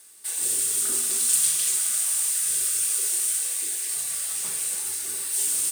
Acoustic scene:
restroom